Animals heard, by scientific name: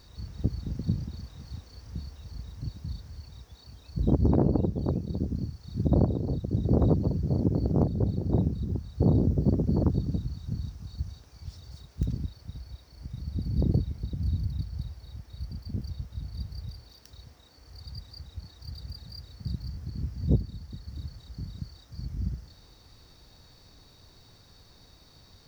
Gryllus campestris